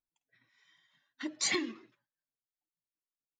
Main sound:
sneeze